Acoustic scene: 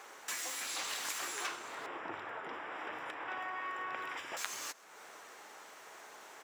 bus